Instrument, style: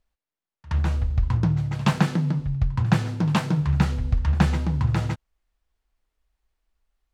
drum kit, pop